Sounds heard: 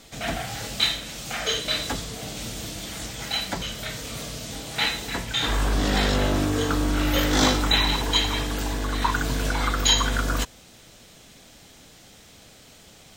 coffee machine, cutlery dishes, running water